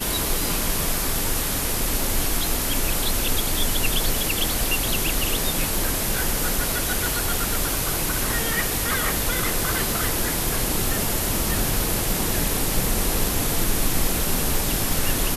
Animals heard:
Erckel's Francolin, House Finch